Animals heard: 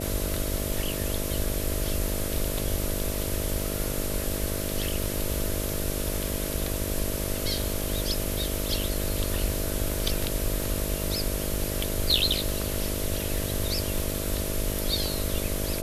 Eurasian Skylark, Hawaii Amakihi